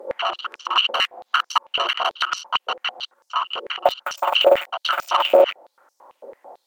betaeight
Shufflings of static with throaty mid-lo bass purr